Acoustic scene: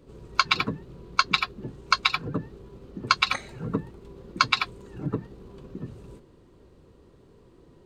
car